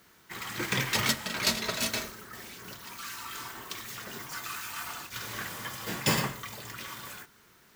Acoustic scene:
kitchen